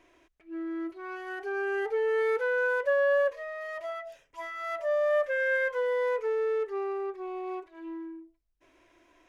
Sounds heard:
wind instrument and woodwind instrument, musical instrument, music